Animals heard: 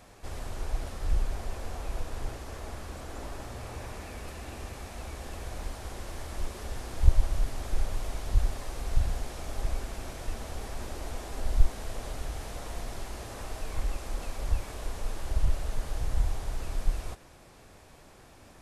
Tufted Titmouse